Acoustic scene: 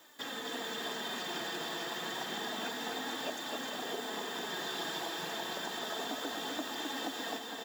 kitchen